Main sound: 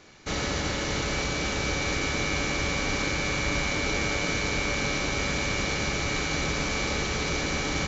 pump